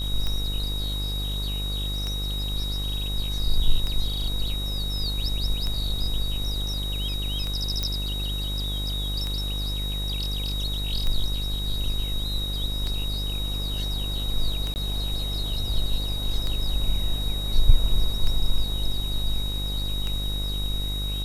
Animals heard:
Eurasian Skylark, Hawaii Amakihi